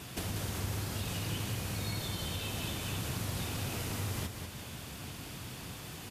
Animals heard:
Hermit Thrush, Red-eyed Vireo